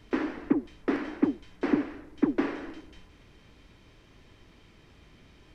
HM Loop 3
simple, minimal, bass, techno, industrial, electro, dance, loop